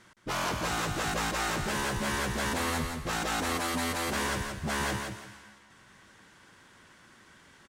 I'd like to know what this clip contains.
DnB&Dubstep 002
DnB & Dubstep Samples
bass, dnb, drumandbass, drumstep, dubstep